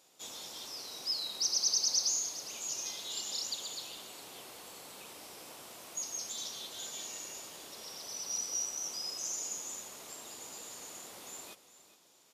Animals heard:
Black-capped Chickadee, Black-throated Blue Warbler, Black-throated Green Warbler, Mourning Warbler, Wood Thrush